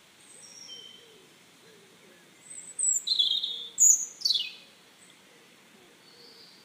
birdsong, spring,English countryside
Spring birdsong, nature reserve, Hampton Lode Worcestershire UK.